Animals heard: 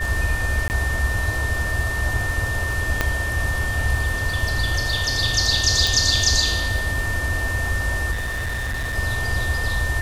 Blue Jay, Ovenbird